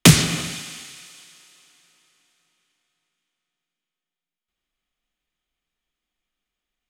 Punchy snareclap
A punchy, heavily processed snareclap with reverb.
snareclap, snare